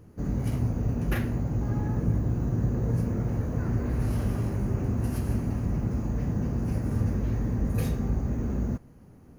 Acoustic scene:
cafe